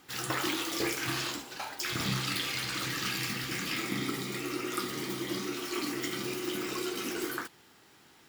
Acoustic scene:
restroom